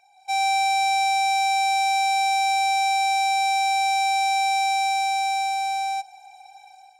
EBow Guitar G4 RS
Sample of a PRS Tremonti guitar being played with an Ebow. An Ebow is a magnetic device that causes a steel string to vibrate by creating two magnetic poles on either side of the string.